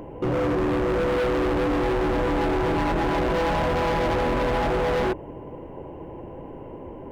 This pad sound was made with Reason and is very soothing with some weird twinkly sounds off in the distance.